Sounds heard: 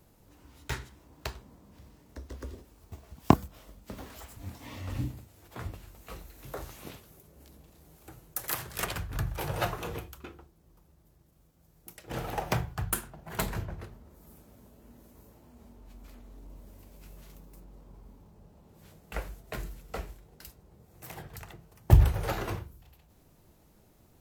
footsteps, keyboard typing, window open close